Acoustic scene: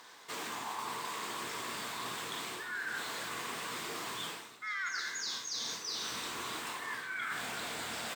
park